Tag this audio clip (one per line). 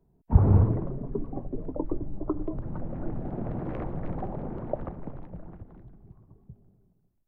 sea
field-recording
ocean
under-water
bubbles